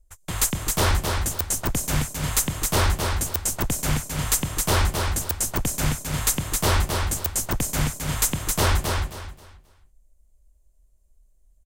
make music this beats
processed beat loop